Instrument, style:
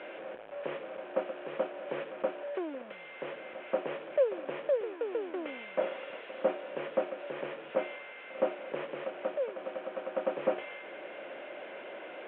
drum kit, neworleans